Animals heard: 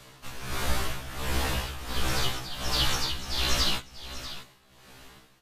American Robin, Ovenbird